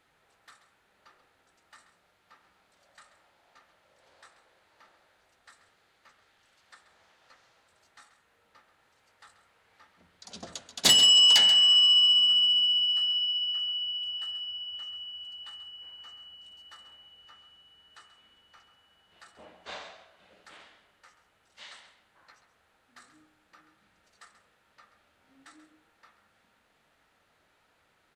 Clocking In Machine (1920)
This is the sound of a factory clocking in machine from 1920.
clock, industrial